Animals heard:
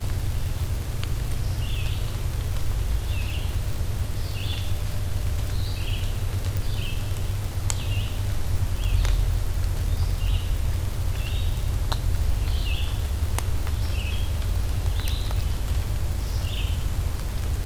Red-eyed Vireo